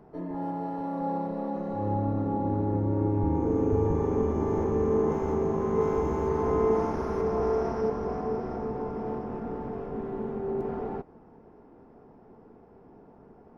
slow atmosphere 3
A tense atmosphere of synth, organ, and bell like sounds. Part of my Atmospheres and Soundscapes pack which consists of sounds, often cinematic in feel, designed for use in music projects or as backgrounds intros and soundscapes for film and games.
organ, atmosphere, cinematic, dark, bell, eerie, sci-fi, discordant, electro, background, strange, music, tension, synth, intro, processed, ambience, electronic, brooding, soundscape